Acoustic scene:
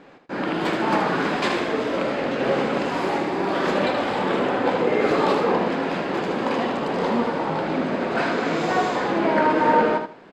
crowded indoor